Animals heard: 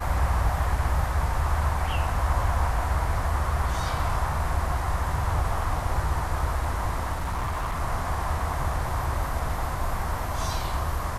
Gray Catbird, unidentified bird